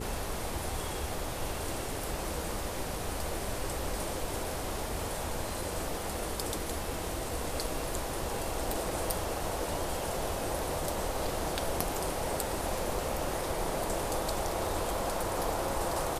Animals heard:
Red-breasted Nuthatch